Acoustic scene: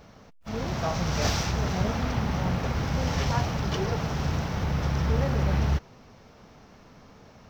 residential area